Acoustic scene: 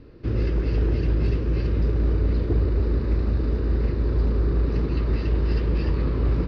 street